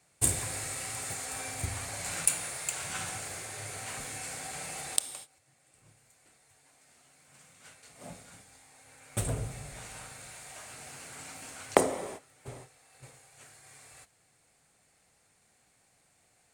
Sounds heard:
cutlery dishes, running water, vacuum cleaner, wardrobe drawer open close